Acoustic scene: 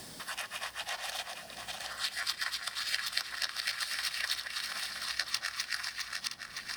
restroom